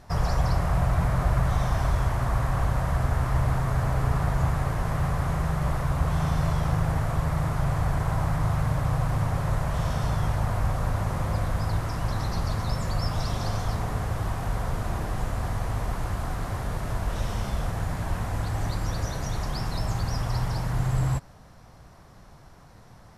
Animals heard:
American Goldfinch